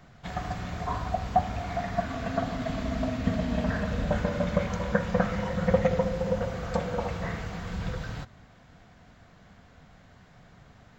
I slowed a segment of it down to get this growling gurgle sound. Enjoy!